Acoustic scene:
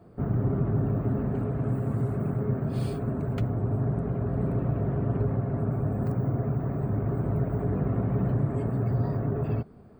car